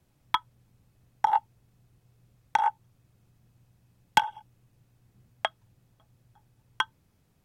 Meinl Clave
A big wooden clave (from Meinl).Recorded with an AKG Perception 220.
Percussion, one-shot, clave-sample, Wood